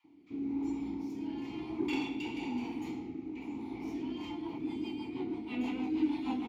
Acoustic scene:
cafe